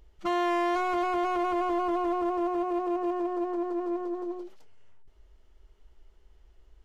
TS semitone trill f3
tenor-sax, sax, vst, woodwind, saxophone, jazz, sampled-instruments